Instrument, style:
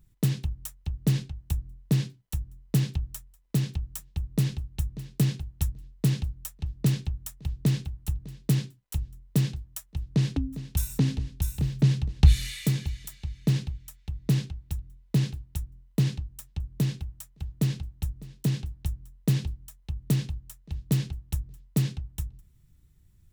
drum kit, rock